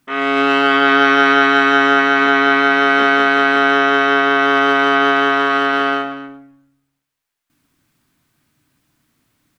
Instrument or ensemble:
viola